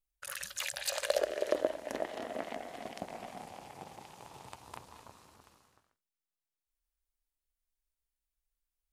Water Pouring
Stream-Water, Water